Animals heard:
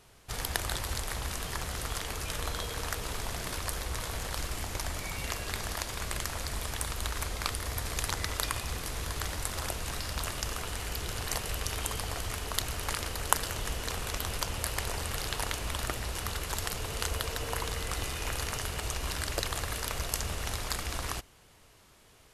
Wood Thrush